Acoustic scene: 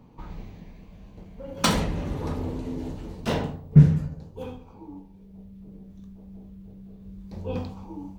elevator